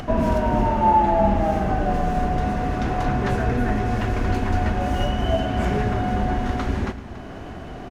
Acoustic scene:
subway